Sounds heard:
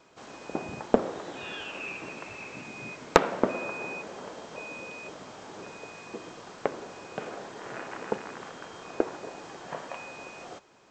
fireworks, explosion